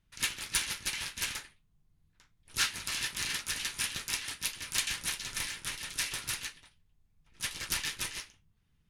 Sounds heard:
rattle